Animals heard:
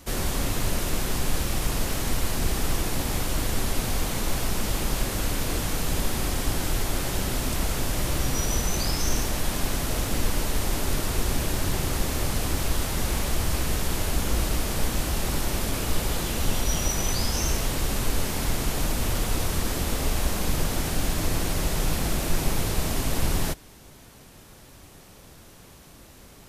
Black-throated Green Warbler, Purple Finch